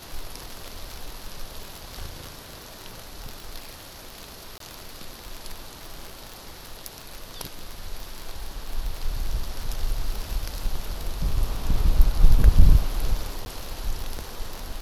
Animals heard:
Eurasian Skylark